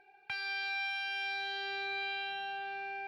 harmonic tone G made with guitar
harmonics, G, guitar